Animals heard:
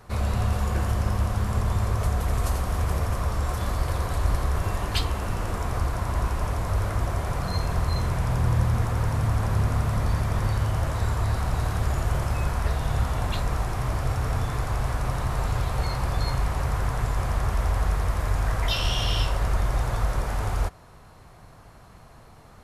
Blue Jay, Red-winged Blackbird, Song Sparrow